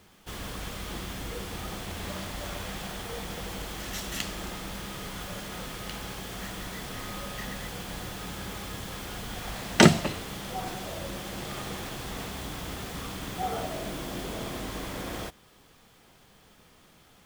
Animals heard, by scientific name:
Uromenus brevicollis